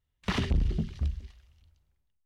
A sound I created for TV commercials having Price Crashes. It's the sound of a granite boulder hitting another one, and splitting, then slowed down.